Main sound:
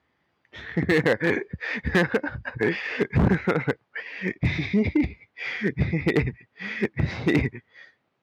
laughter